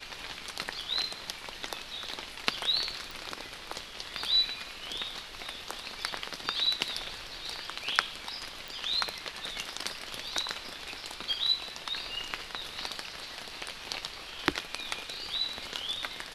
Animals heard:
Iiwi